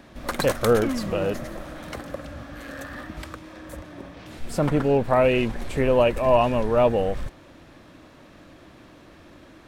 Audio from a mini-documentary about skateboarding. Whole documentary audio.